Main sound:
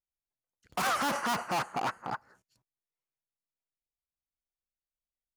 laughter